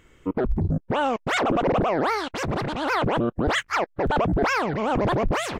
These samples made with AnalogX Scratch freeware.
scratch, synthetic, vinyl